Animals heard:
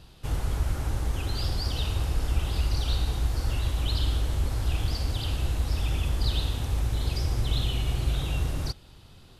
Red-eyed Vireo